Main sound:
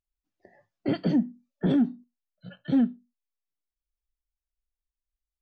throat clearing